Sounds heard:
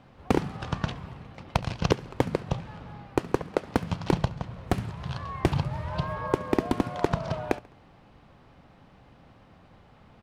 fireworks, explosion